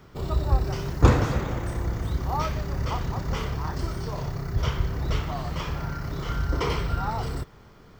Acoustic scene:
residential area